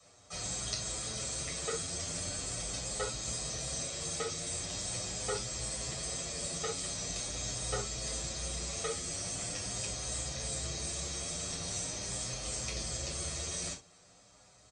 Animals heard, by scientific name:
Boana faber